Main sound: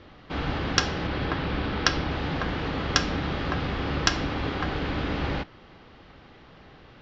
valve